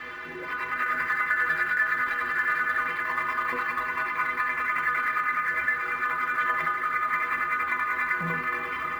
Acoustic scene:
restroom